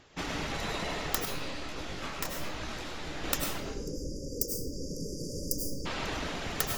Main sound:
valve